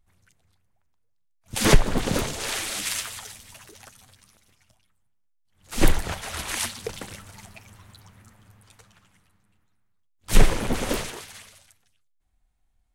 Water Splash Objects falling
Objects hitting the surface of water and causing a splash.Recorded with Minidisk, layered and mastered in Logic 7 Pro, EQ, Stereo Spreader and Sub Bass